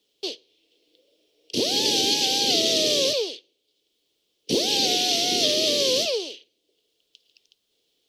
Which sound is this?
Hempstead Ata Hemel st24le straight die grinder grinding wood four times.